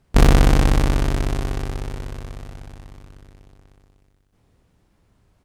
sawtoothc1g1thing
Got bored and tried making something with Audacity. Here's the very slightly seismic charge sounding result.